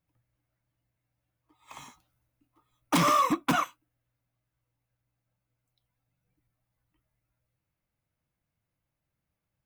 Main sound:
cough